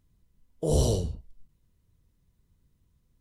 Exclamation of "Ohhh!" in sort of disagreeing way.
sfx, disagree, gamesound, effects, sound-design, sounddesign, short, vocal, strange, man, cartoony, foley, shout